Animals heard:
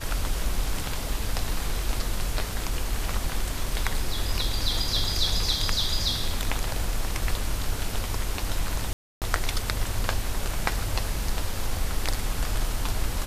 Ovenbird